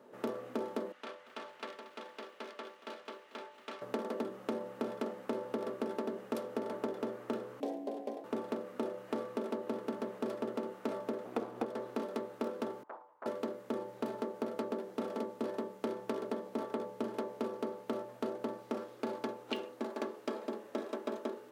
Water drops in metal sink
Recording of water drops in a metal sink. The timbre changes from moving the mic around.
drop, metal, sink, Water